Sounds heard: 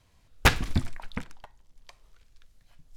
splash and splatter, liquid